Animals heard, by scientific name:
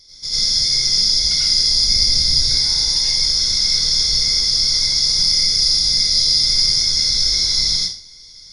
Boana albopunctata